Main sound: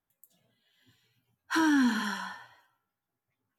sigh